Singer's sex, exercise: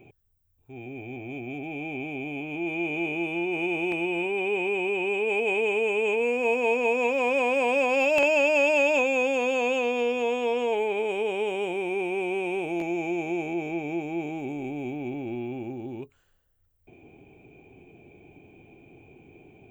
male, scales